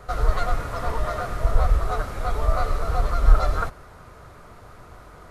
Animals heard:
Canada Goose